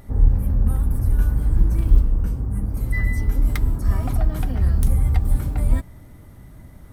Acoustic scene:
car